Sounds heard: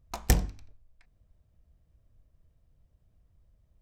slam, door, domestic sounds and home sounds